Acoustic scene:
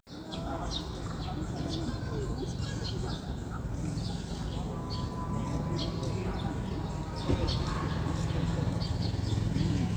residential area